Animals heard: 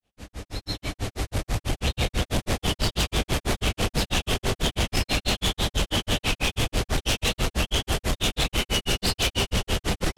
Red-eyed Vireo, Scarlet Tanager